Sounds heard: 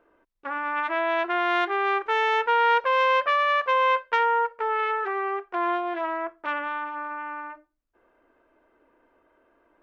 trumpet, brass instrument, musical instrument, music